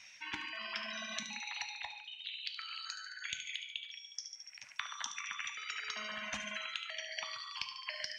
sci fi RING
Old-school computer working on oldschool spaceship. The sound can be also used as cell phone ring. The sound is made on Nord Lead Modular.